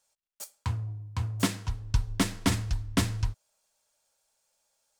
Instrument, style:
drum kit, rock